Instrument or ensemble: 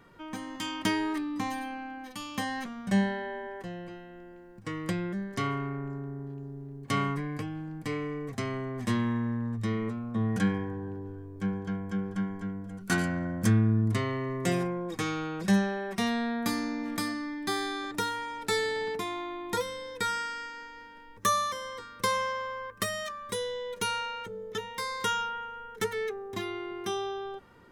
acoustic guitar